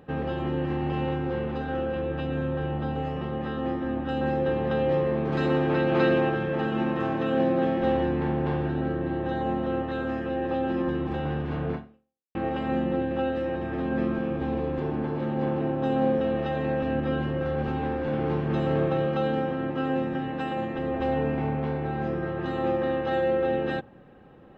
Electric mandocello drone in Dm
An electric mandocello drone in the key of G minor
Mandocello plays the chord of Dm
Performed on an Eastwood "Warren Ellis" series electric mandocello
Can be layered with the other drones in this pack for a piece of music in Gm
D-minor, drone, electric-mandocello, Key-of-G-minor, mandocello